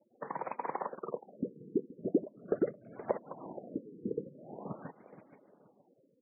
Elephants-Gargoullis
Noise from the stomach of a drinking elephant in Tanzania recorded on DAT (Tascam DAP-1) with a Sennheiser ME66 by G de Courtivron.
water, africa, elephant, tanzania, drinking